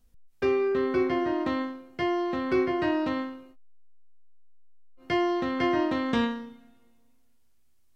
Jazz Piano Run
music, piano, jazz